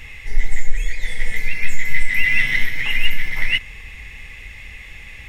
Tropical Dawn
1 of 6 series recorded at Dawn in jungle of Costa Rica.